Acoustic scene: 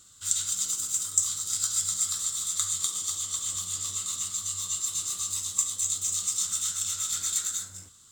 restroom